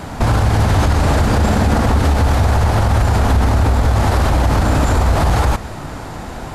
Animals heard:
unidentified bird